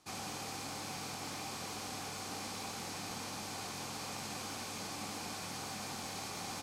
The sound produced by a hands dryer
This sound was recorded at the Campus of Poblenou of the Pompeu Fabra University, in the area of Tallers in men bathroom, corridor A .It was recorded between 14:00-14:20 with a Zoom H2 recorder. The sound consist in a noisy, continuous and high frequency sound produced by the air generated in the dryer.
campus-upf, air, UPF-CS12, hands, dryer, bathroom, bath, noise